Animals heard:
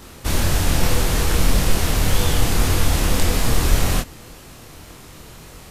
Blue-headed Vireo, Mourning Dove